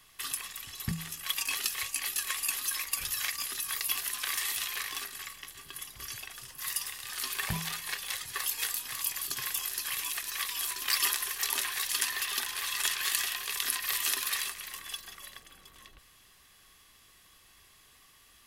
The sound of an ice cream ball maker being shaken around.